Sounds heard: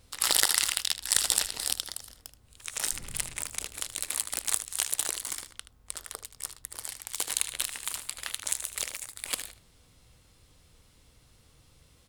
crumpling and crinkling